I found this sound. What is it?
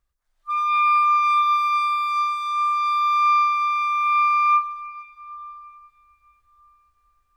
Part of the Good-sounds dataset of monophonic instrumental sounds.
instrument::clarinet
note::D
octave::6
midi note::74
good-sounds-id::665